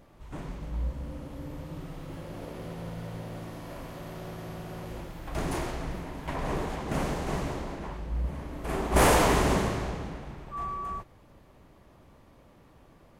Noisy Garbage truck
Garbage truck picking up trashing, reversing, idling, picking up more trash and driving away.
Recorded with Edirol R-09
clank, engine, Garbage, Loud, Metal, noise, truck, vehicle